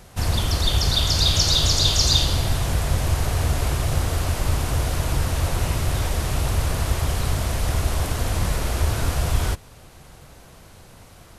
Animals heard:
Ovenbird